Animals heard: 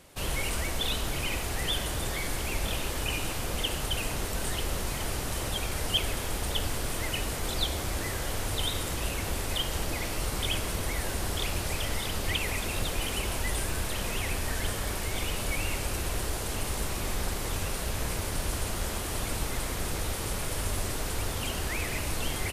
Black-headed Grosbeak